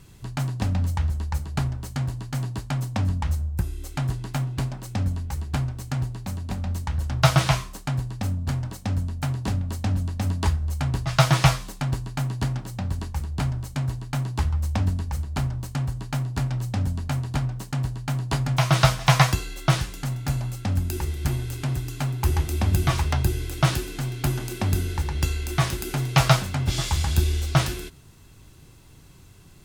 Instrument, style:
drum kit, latin